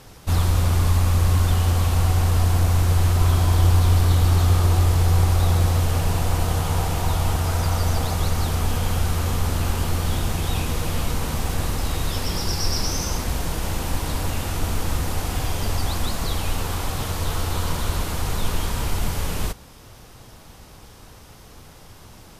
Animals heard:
Black-throated Blue Warbler, Blue-headed Vireo, Chestnut-sided Warbler, Ovenbird